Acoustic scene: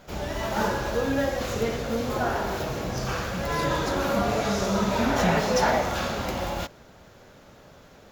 crowded indoor